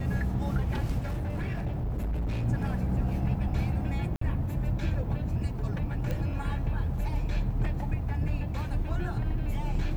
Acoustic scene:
car